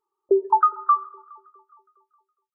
App Ui Sound
achievement, app, application, computer, machine, mobile, robot, windows